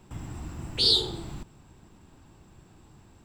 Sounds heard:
bird, wild animals, animal